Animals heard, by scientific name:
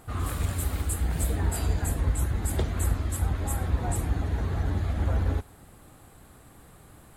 Yoyetta celis